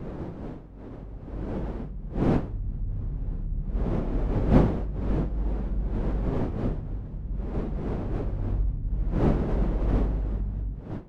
low atmosphir
suspended sound low key for Fatal scenes
atmosphir, low, music, suspended